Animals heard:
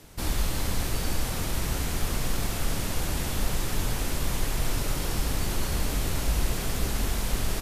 Winter Wren